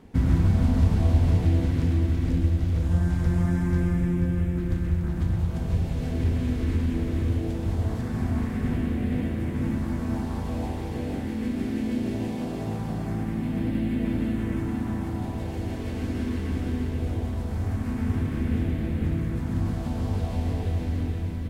Strings with Percussion
Rhythm with the light sound of strings and no melody. Might be good background music as it's not too demanding of attention.
music, strings, dramatic, background, orchestral, film, ambient, instrumental, pad, percussion, ambience, rhythm